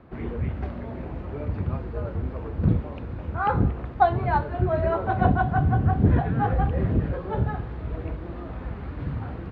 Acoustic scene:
residential area